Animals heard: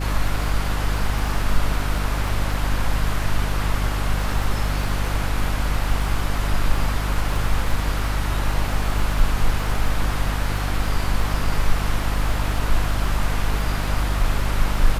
Black-throated Blue Warbler, Black-throated Green Warbler